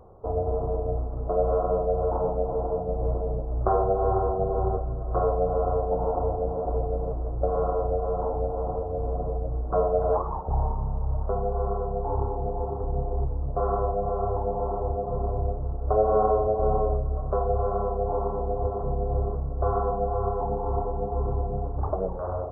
i try to make dark space by electric guitar....
Slow, Down, guitar